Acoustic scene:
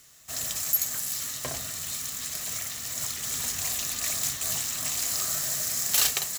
kitchen